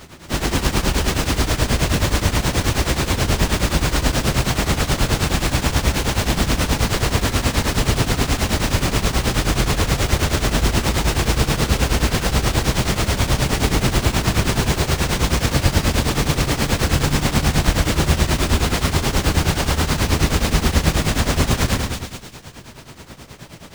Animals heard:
Black-throated Green Warbler